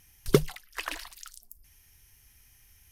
A rock thrown to a lake.